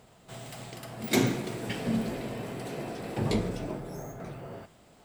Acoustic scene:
elevator